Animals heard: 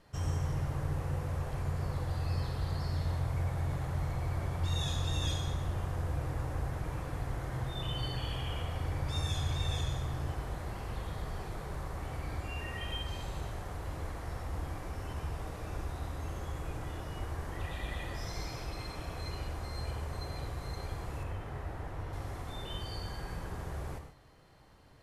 Blue Jay, Common Yellowthroat, Wood Thrush